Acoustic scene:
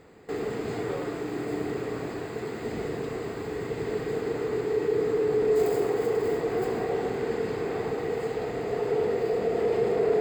subway